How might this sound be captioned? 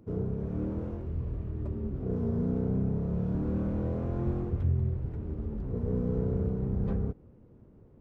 Sound of a Mustang GT500. Recorded on the Roland R4 PRO with Sennheiser MKH60.
stopping, car, fast, GT500, mustang, passing-by, starting, drive, engine, mkh60